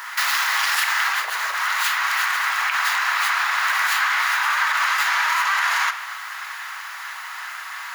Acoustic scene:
street